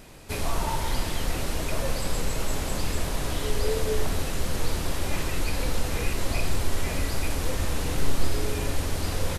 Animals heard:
White-tipped Dove